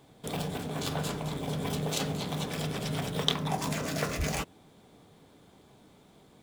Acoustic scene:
restroom